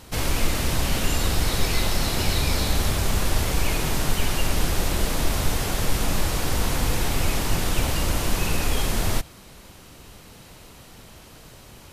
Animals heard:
American Robin, Brown Creeper, Ovenbird